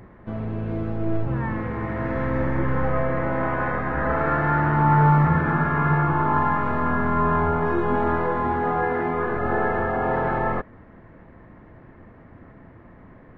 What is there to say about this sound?
Similitude of a few singers and unidentifiable instruments performing an odd tune. Compared to earlier uploads, this one adds something akin to bowed double bass and maybe a bit of violin here and there, has a cleaner reverb, etc., and it is much more busy in terms of movement, even strangely so. While being more dramatic/cinematic, even so the key changes unpredictably, and the "choral voices" sometimes sound more alien than human. This is output from an Analog Box circuit I built (none of the ChoirBotOutput excerpts are driven by human interaction, except to the degree that I might flip a switch to let it settle down so I can get a clean ending, or that sort of thing). This isn't likely to all that useful to anyone except perhaps as musical inspiration, and of course all of them demonstrate just how amazing Analog Box really is (even the reverb is implemented as a sub-circuit in Analog Box).
choral, voices, abox, strings, music, synthetic